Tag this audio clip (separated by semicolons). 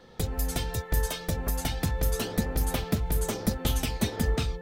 rythms; acid; electro; drumloops; processed; extreme; glitch; experimental; idm; drums; electronica; sliced; hardcore; breakbeat